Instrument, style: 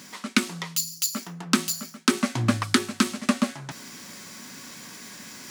drum kit, funk